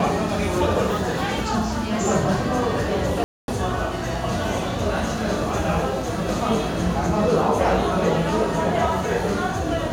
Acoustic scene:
crowded indoor